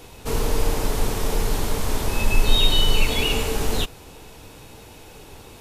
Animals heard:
Hermit Thrush, Scarlet Tanager